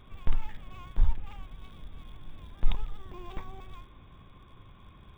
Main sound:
mosquito